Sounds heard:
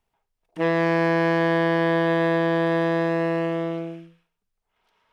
wind instrument and woodwind instrument, musical instrument, music